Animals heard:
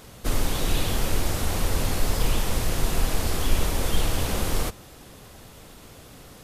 Red-eyed Vireo